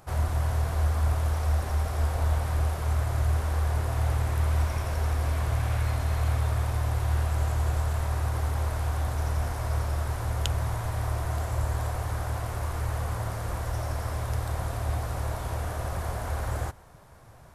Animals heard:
Black-capped Chickadee